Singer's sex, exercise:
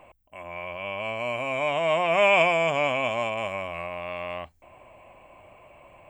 male, scales